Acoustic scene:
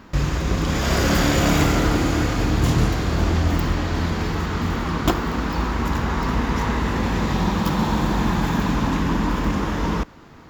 street